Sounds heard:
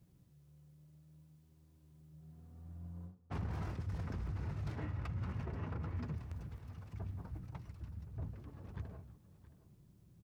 car, motor vehicle (road), vehicle